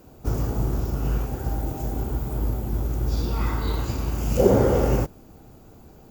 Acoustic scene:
elevator